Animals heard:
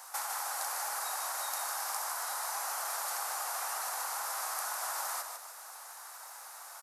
Song Sparrow